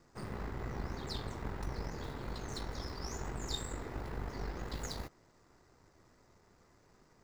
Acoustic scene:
park